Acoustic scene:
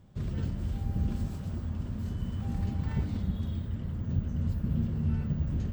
bus